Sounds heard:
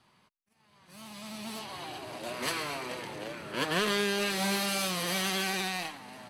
motorcycle, motor vehicle (road), vehicle